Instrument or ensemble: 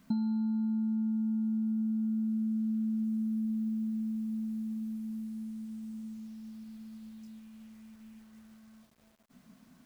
vibraphone